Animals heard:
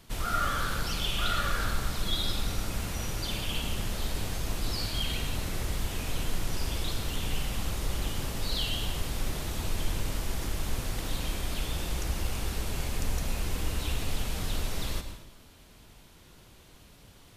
American Crow, Blue-headed Vireo, Ovenbird, Red-eyed Vireo